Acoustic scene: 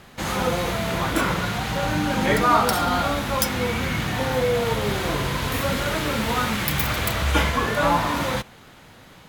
restaurant